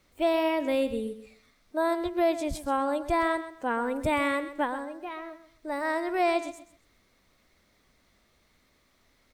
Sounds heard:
singing, human voice